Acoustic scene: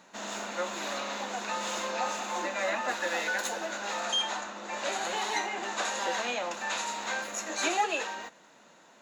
crowded indoor